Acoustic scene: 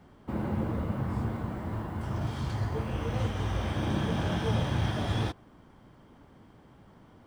residential area